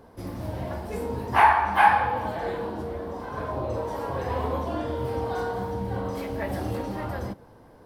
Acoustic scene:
crowded indoor